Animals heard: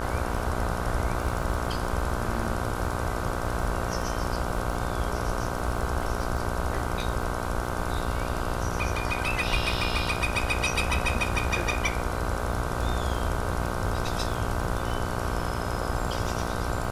Blue Jay, Northern Flicker, Red-winged Blackbird, Song Sparrow